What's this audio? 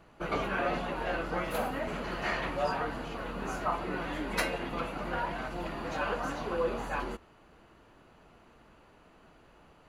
Mono field recording of a busy restaurant. People chatting in English and silverware clattering.
field-recording, restaurant, vocals, people